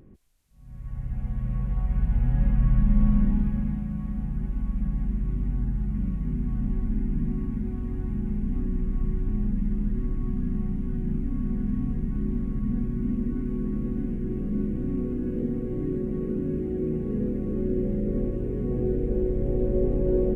A sound to use for background sound - music or meditation. I made this with FL Studio.
ambient, atmosphere, ambiance, background, background-sound, meditate, soundscape